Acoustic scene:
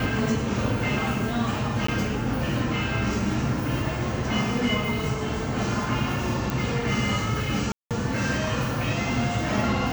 crowded indoor